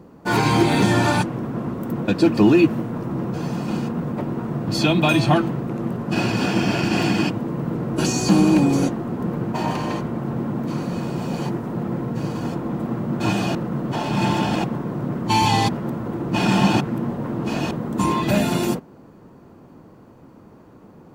Radio Dial Tuning
Tuning my radio dial while driving. February 22, 3:00 PM.
Car, Channels, Dial, Driving, Field-Recording, Flipping, FM, Interior, Listen, Music, Noise, Radio, Station, Tune, Tuning